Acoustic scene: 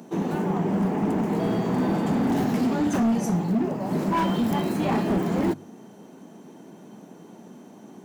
bus